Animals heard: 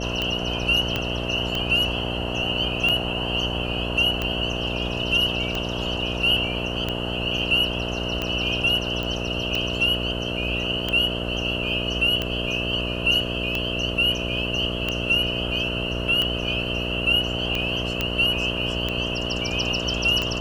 American Robin, Swamp Sparrow, unidentified bird